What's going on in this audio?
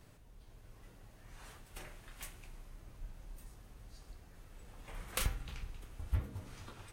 sheet metal pieces drag on workshop floor various3
drag, floor, metal, pieces, sheet, various, workshop